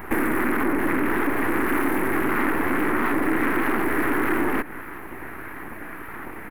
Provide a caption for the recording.
Wind, sea and boat engine. Recorded with a Zoom H1.